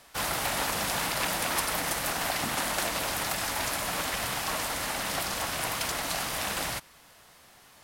A heavy thunderstorm, mid-afternoon, after a long heatwave. The third and last lightening strike was about 100 meters from the microphone. You can just about hear the click (impulse response) of air being ionized just before the thunder.
wind, summer, thunderstorm, field-recording, rain, thunder, lightening